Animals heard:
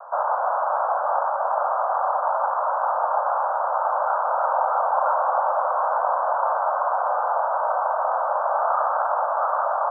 American Crow